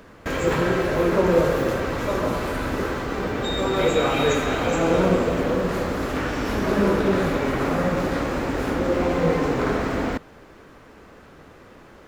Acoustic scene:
subway station